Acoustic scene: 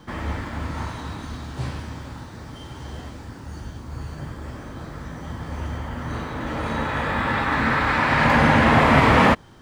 street